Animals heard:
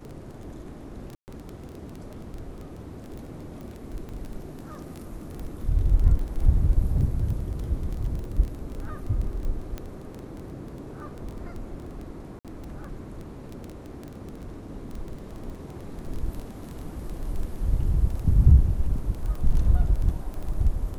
Canada Goose